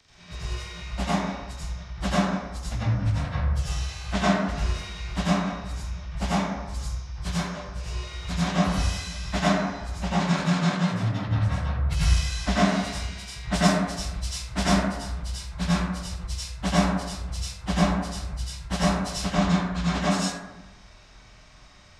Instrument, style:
drum kit, rock